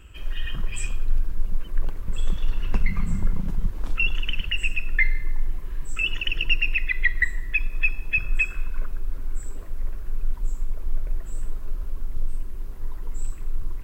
Bald Eagle
Field Recording from Glacier Bay, Alazka recorded by Marylou Blakeslee
You'd expect this bird to have a "larger cry"